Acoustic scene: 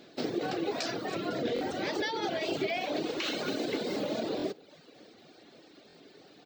park